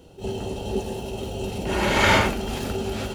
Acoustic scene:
kitchen